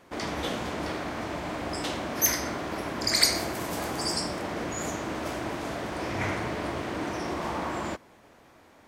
A small group of Common Squirrel Monkeys calling to each other and moving around in an indoor exhibit. Recorded with a Zoom H2.
squirrel-monkey, monkey, movement, cardinal, primates, chirp, field-recording